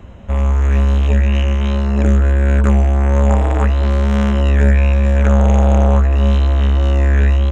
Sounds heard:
musical instrument, music